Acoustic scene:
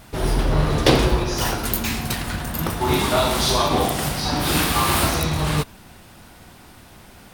elevator